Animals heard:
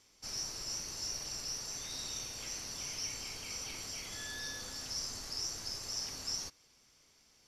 Piratic Flycatcher, White-winged Becard